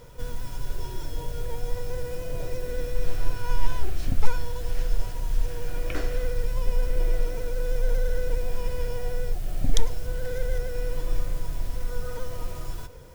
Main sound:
mosquito